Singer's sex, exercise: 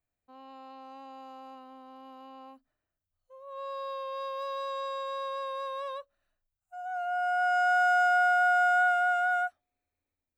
female, long tones